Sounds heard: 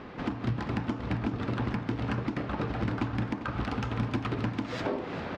keyboard typing